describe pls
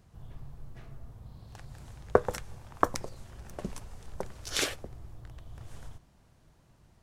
sfx lederschuhe auf asphalt 03
Walking on pavement with leather shoes